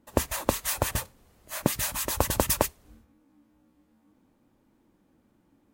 Touchpad, sliding
Using the bar of touchpad.
Computer, CZ, Czech, Panska, sliding, touchapd